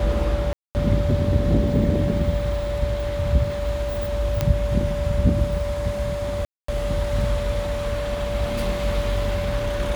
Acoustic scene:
street